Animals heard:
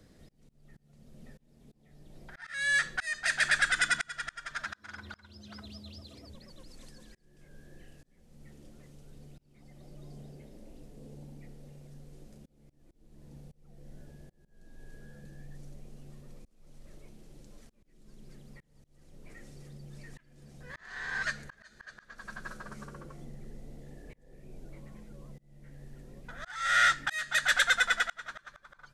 Erckel's Francolin, Hawaii Amakihi